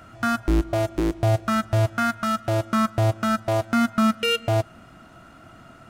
The Forge Bass Line (4/4 120bpm)
This is a bass line from a recent song I made. It is loopable at 4/4 120bpm and follows a strict quantization.